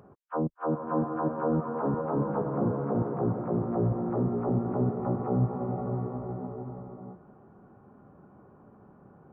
CLUB STRIP OF SAMPLES I MADE BY KRIS USING DRIVEN SNARE ON FREE SOUND ON SIMPLER A.L
club, dance, hard-techno, rave, techno, trance